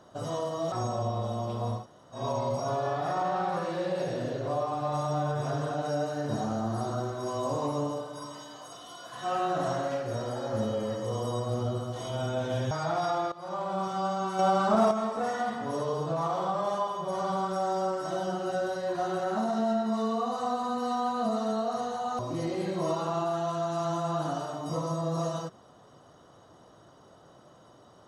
On a rainy morning I recorded this chant at the South Shaolin Temple in Fuzhou, China. Recorded on March 23, 2016.
► Was this sound useful? How about a coffee.